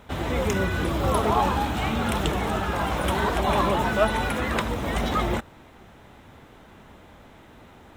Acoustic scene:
park